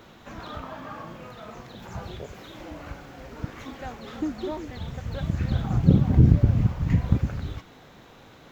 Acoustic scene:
park